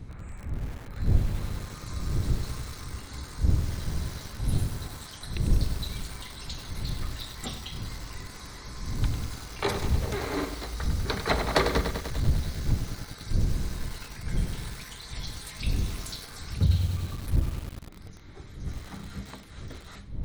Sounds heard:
running water, window open close